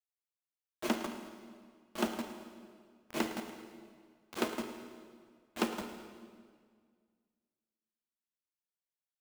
Opening (x5) and Closing (x5) a Metal Chest.
Gear: AKG C411